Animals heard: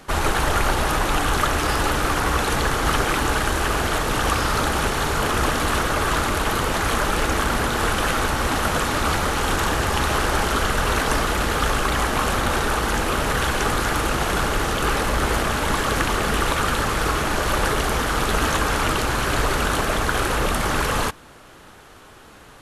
American Woodcock